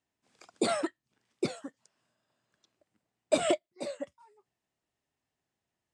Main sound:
cough